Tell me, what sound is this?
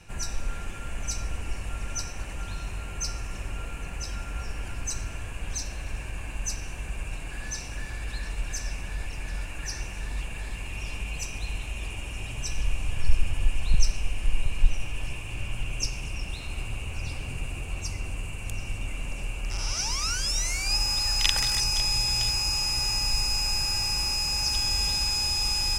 Summer afternoon, 3:30pm, recording of a walk in a Eucalypt forest (River Red Gum) 'Island Sanctuary' between town centre of Deniliquin (Riverina District, New South Wales, Australia) and Edward River. Can hear twittering bird noises of Blue Wrens and other small birds, whispery shrill of cicadas, 'doodli-oop' call of Peaceful Dove and background hum mixture of bees in trees, country town ambient noise and probably some recording sound. The Island Sanctuary is also a roosting site for galahs and corellas but they can't be heard in this recording - probably a bit too early.
afternoon, australia, birds, bluewren, cicadas, country, deniliquin, dove, eucalypt, forest, peacefuldove, sanctuary